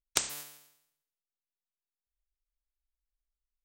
A short synthesized spark. From my Sparks sample pack.